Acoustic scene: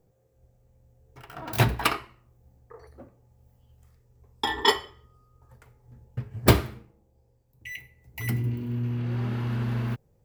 kitchen